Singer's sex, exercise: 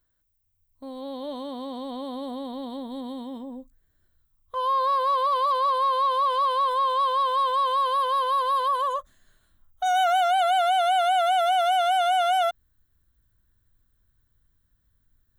female, long tones